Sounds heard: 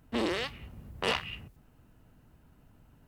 fart